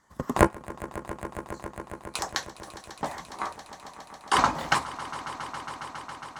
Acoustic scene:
kitchen